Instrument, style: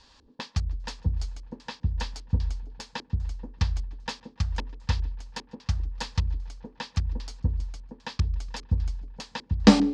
drum kit, afrobeat